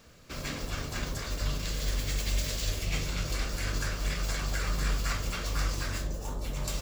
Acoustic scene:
restroom